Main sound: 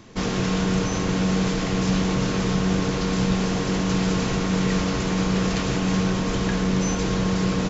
pump